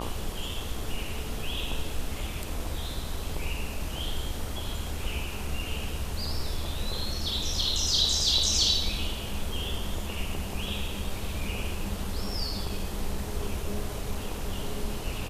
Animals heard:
Eastern Wood pewee, Ovenbird, Red-eyed Vireo, Scarlet Tanager